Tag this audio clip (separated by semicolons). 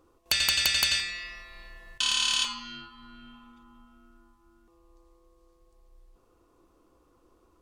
bits; fragments; lumps; melody; movie; music; toolbox